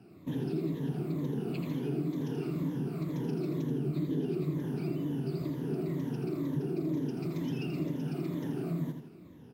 20070722.pinar 0900am
part of the '20070722.pine-woodland' pack that shows the changing nature of sound during a not-so-hot summer morning in Aznalcazar Nature Reserve, S Spain. Trailing numbers in the filename indicate the hour of recording. This particular sample includes bird calls (mostly warblers, jays and some Black Kite) a passing airplane, and distant gunshots. Except for a general buzzing in background (from flies flying high I guess) few insects near the mics. Some wind on trees... explore it yourself
ambiance, birds, donana, environmental-sounds-research, field-recording, forest, insects, nature, south-spain, summer, time-of-day